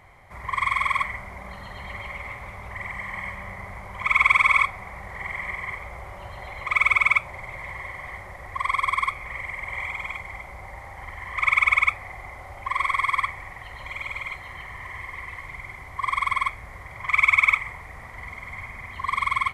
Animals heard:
American Robin